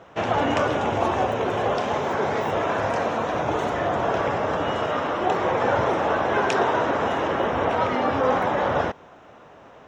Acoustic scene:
crowded indoor